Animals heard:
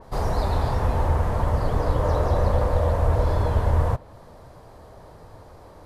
Common Yellowthroat, unidentified bird